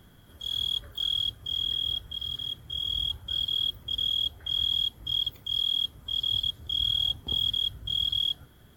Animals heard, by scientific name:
Oecanthus pellucens